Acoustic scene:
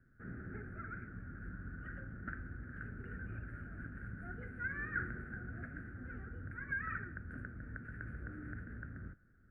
park